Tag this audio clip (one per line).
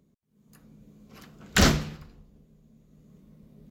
close
door
door-close
shut
slam